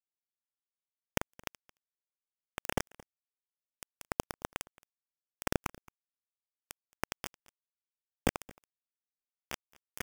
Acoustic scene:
elevator